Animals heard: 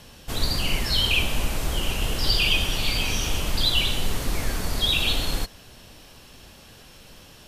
Black-throated Green Warbler, Red-eyed Vireo, Scarlet Tanager, Veery